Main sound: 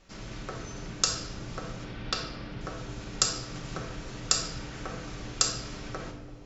valve